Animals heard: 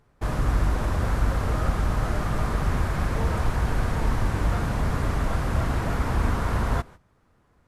Canada Goose